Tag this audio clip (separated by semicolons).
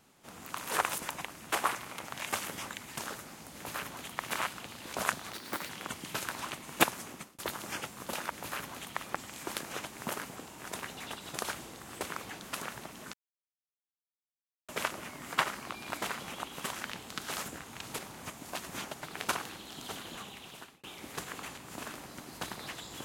birds; walking; forrest; path